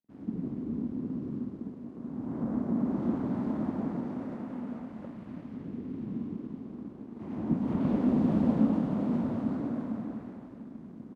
The sound of waves on a sand beach in Brittany. Recorded by me on a Tascam DR-05.